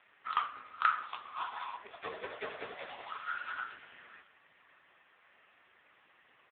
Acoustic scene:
restroom